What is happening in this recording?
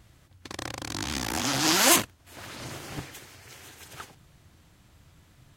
This is a nylon coat with a wide-tooth zipper being zipped and unzipped at various speeds plus a couple of intermittent 'stuck zipper' sections. In several places I left the swishing sound of the nylon coat in to simulate the sound of a sleeping bag being zipped/unzipped.
Recorded with stereo NT1a mics in a soundbooth. No effects.
backpack, jacket, sleeping, zipping, coat, down, zipper, bag, nylon, unzipping, unzip, jeans, zip, tent